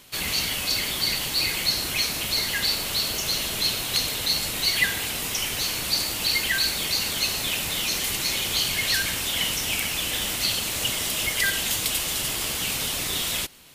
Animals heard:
Black-tailed Oriole, Gray Apalis